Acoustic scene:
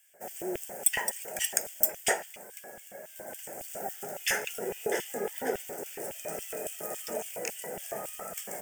restaurant